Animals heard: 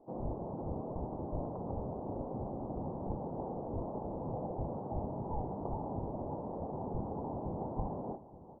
Black-faced Antthrush, Black-tailed Trogon, Dusky-capped Greenlet, Dusky-throated Antshrike, Hauxwell's Thrush, Long-winged Antwren